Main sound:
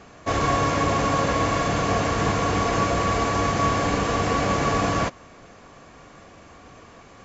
fan